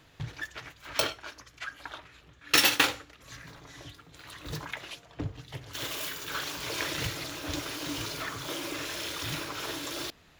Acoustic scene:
kitchen